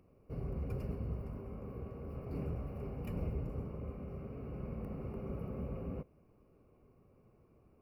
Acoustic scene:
bus